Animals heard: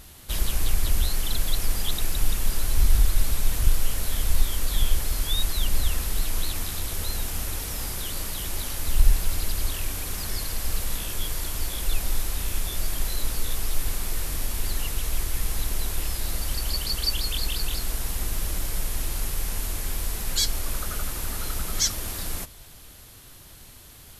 Eurasian Skylark, Hawaii Amakihi, Warbling White-eye